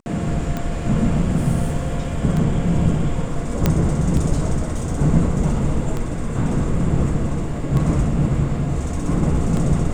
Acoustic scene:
subway